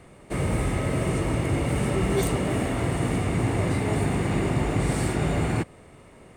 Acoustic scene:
subway